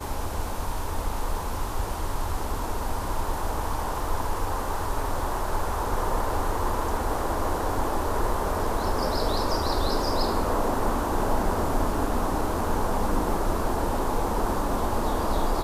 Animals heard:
Common Yellowthroat, Ovenbird